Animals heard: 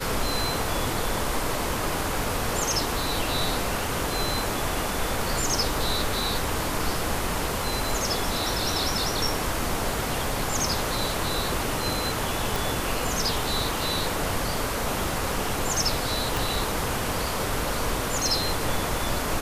Dusky Flycatcher, MacGillivray's Warbler, Mountain Chickadee